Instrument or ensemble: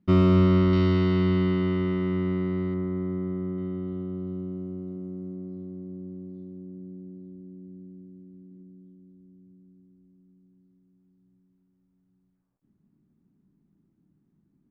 harpsichord